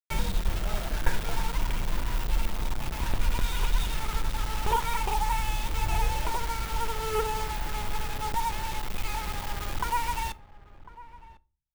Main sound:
mosquito